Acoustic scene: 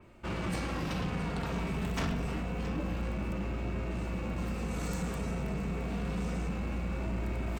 subway